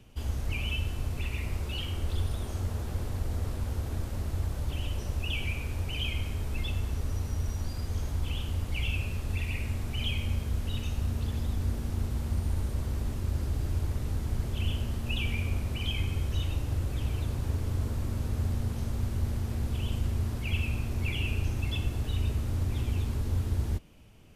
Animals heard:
American Robin, Black-throated Green Warbler